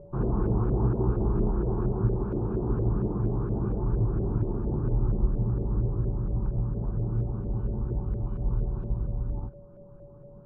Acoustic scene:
car